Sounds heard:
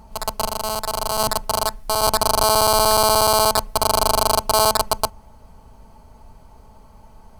telephone, alarm